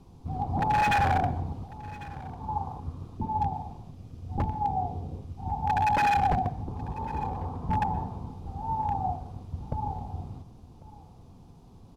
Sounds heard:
bird, wild animals, animal